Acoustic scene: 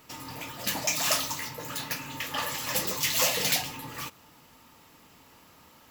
restroom